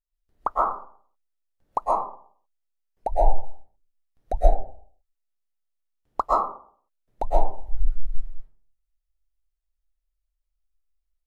for cartoon , good Recording and Editing:)